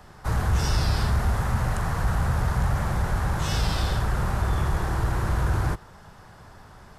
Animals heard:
Gray Catbird